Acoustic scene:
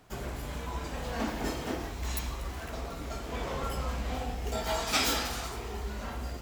restaurant